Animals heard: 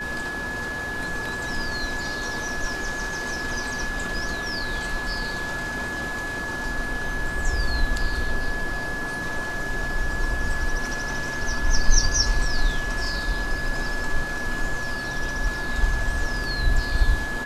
Rufous-collared Sparrow, Slate-throated Redstart